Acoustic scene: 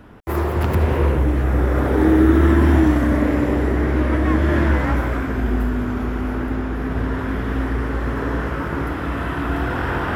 street